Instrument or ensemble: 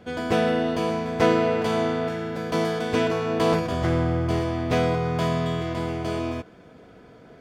acoustic guitar